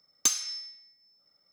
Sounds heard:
cutlery and silverware, domestic sounds and home sounds